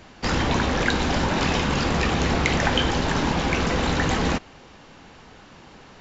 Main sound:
pump